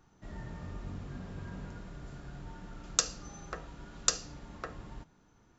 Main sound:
valve